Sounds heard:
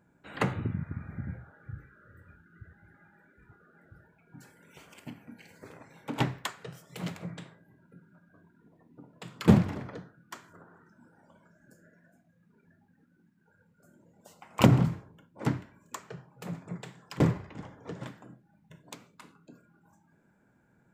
door open close, footsteps, window open close